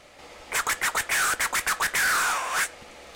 scratching sound effect made with my mouth